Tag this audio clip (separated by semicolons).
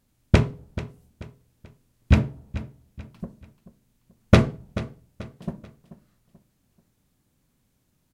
bathroom; bone; elbow; hand; hit; impact; knee; porcelain; sink; tile